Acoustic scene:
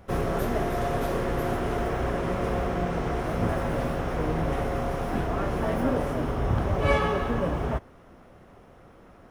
subway